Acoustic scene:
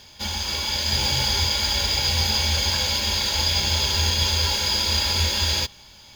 restroom